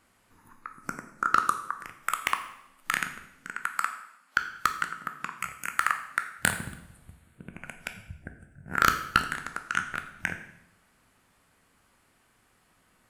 This sound was created by scraping against eachother the two hollow halfs of a plastic children surprise egg. Sound quality could be better. Recorded with the Samson C01U USB microphone and some noise reduction in Adobe Audition.